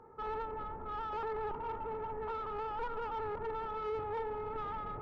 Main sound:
mosquito